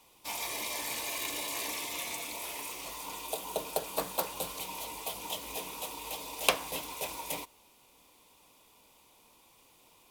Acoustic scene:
kitchen